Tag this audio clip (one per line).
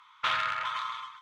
electronic
spacey
industrial
effect